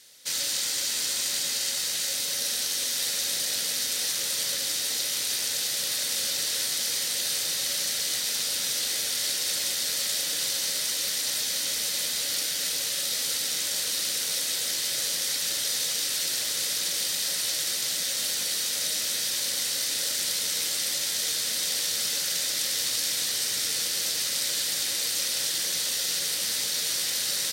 opened water faucet in a steel sink